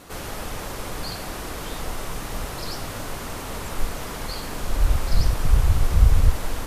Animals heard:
Dusky Flycatcher